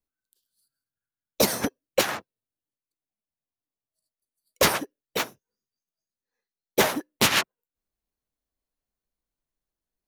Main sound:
cough